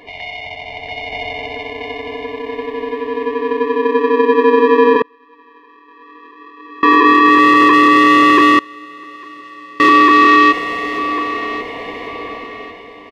Digital Modulation and Feedback 03
Feedback and interferences for sound designers and sound artists
Experimentation, Feedback, Induction, Interference, Modulation, Noise, Sound-Design